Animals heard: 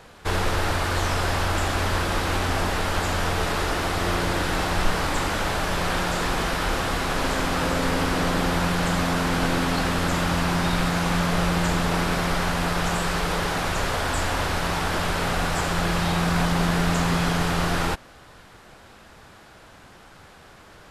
Rufous-capped Warbler